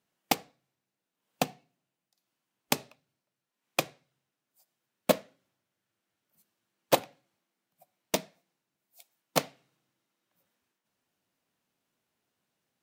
Alarm clock, hit snooze button
Hitting the snooze button on a plastic digital alarm clock
radio, snooze